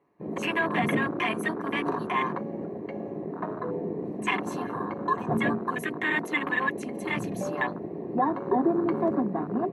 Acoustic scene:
car